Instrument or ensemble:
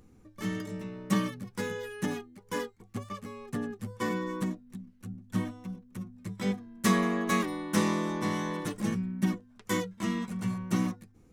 acoustic guitar